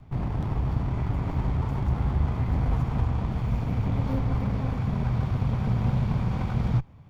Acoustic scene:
subway station